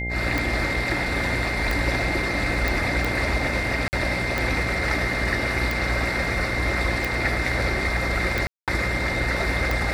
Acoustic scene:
park